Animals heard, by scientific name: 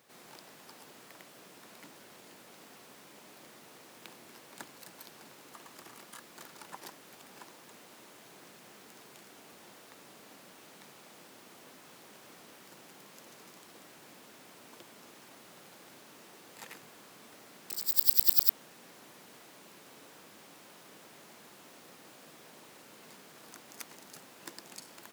Parnassiana coracis